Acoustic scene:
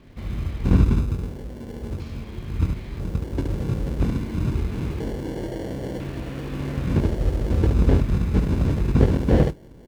street